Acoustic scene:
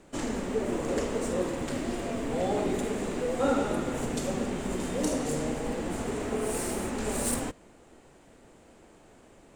subway station